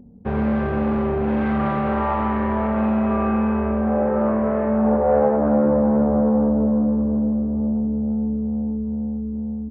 Ambient texture made from a bowed guitar. Grows gradually then dissipates.
ambience, ambient-guitar, bowed-guitar, guitar, sfx